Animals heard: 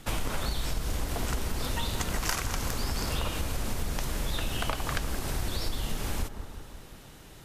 Red-eyed Vireo